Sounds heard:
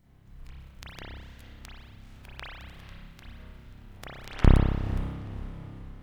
crackle